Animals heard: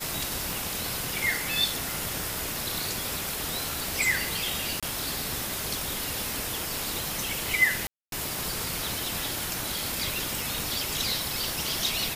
African Black-headed Oriole, White-browed Sparrow-Weaver